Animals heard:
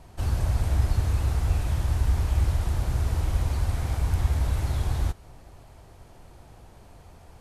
Ovenbird